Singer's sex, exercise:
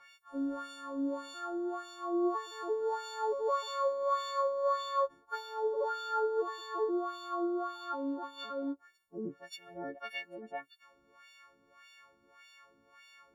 female, scales